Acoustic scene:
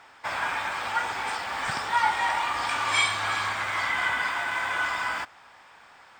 residential area